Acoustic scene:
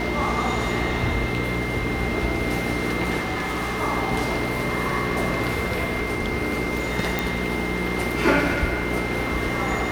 subway station